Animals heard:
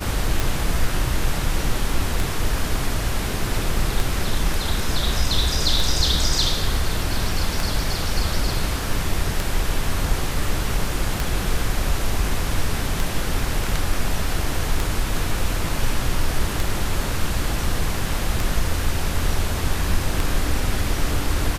Ovenbird